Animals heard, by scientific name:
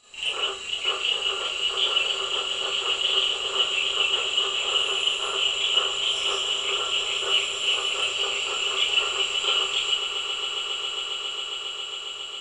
Boana faber, Elachistocleis bicolor, Sphaenorhynchus surdus